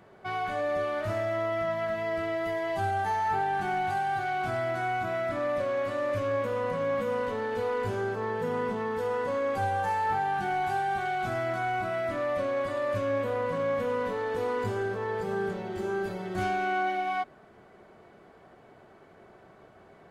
Genre: Fantasy
One of my old composition